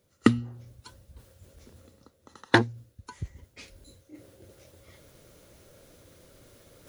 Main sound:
laughter